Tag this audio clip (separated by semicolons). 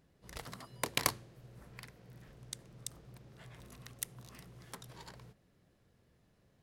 circuits; errors; machines; noises; rhythmic